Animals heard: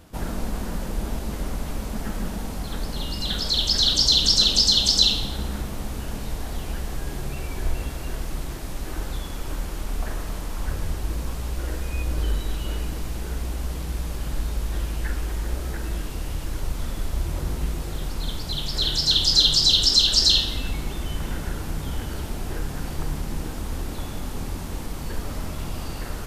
Blue-headed Vireo, Hermit Thrush, Ovenbird, Red-winged Blackbird